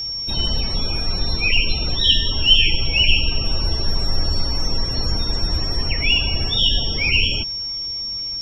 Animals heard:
Black-throated Green Warbler, Hermit Thrush, Scarlet Tanager